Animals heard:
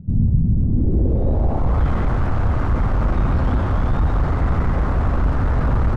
Eastern Wood-Pewee